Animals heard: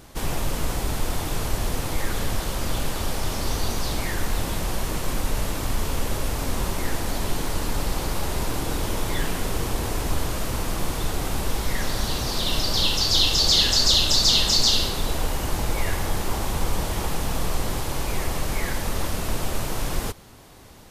Chestnut-sided Warbler, Ovenbird, Veery